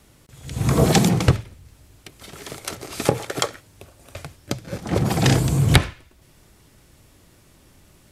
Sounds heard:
drawer open or close, domestic sounds and home sounds